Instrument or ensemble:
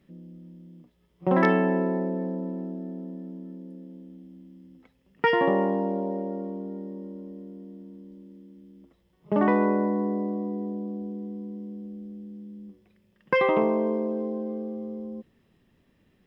electric guitar